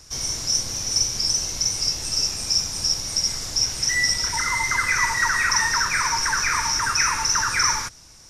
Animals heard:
Amazonian Grosbeak, Black-faced Antthrush, Buff-breasted Wren, Hauxwell's Thrush, Thrush-like Wren, unidentified bird